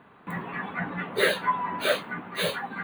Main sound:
sniff